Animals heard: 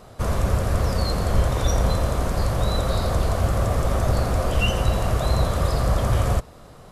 Common Grackle, Eastern Phoebe